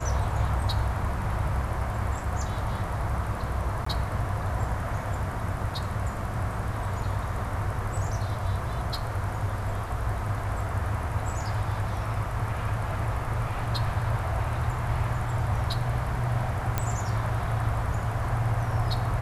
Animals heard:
Black-capped Chickadee, Red-winged Blackbird, unidentified bird